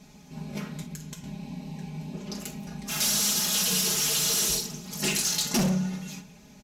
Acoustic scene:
restroom